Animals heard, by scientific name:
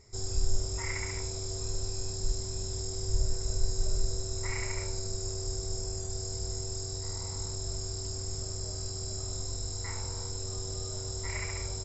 Boana albopunctata